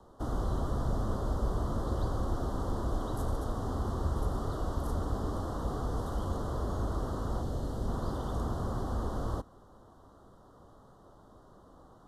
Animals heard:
Red-eyed Vireo